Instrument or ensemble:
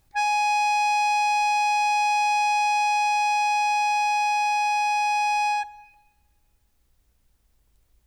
accordion